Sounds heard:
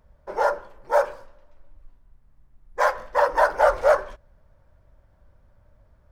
bark, dog, domestic animals and pets, animal